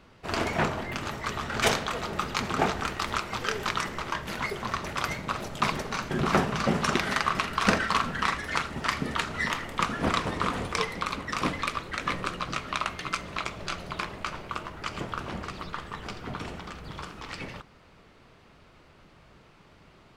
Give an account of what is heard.
Cart passing in the streets of Gheorghieni - Romania, 9 AM with dogs and birds.
Recorded with a Zoom H4.
birds, cart, dogs, horse, morning, romania